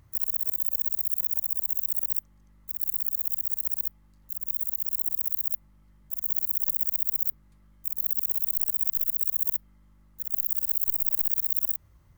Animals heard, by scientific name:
Bicolorana bicolor